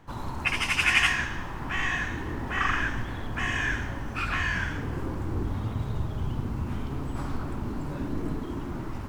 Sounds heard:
crow, bird, wild animals, animal